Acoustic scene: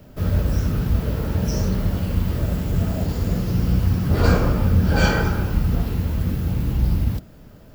residential area